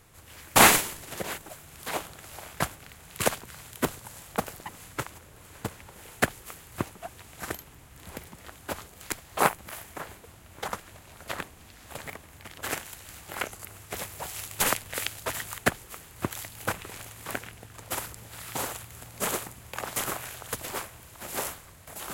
Askeleet metsässä, talvi / Footsteps, walking in the forest in the winter, ice and snow, underbrush, a close sound
Mies kävelee lumisessa ja jäisessä maastossa, metsä, varvikkoa, sammalta, risuja ja heiniä. Pysähdys. Lähiääni.
Paikka/Place: Suomi / Finland / Vihti, Hiidenvesi
Aika/Date: 25.11.1987